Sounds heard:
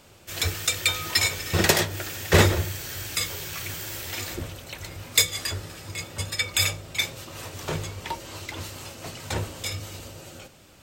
cutlery dishes, running water